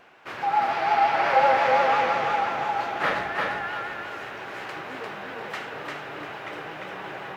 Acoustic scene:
subway